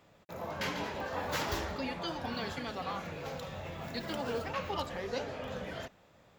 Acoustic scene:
crowded indoor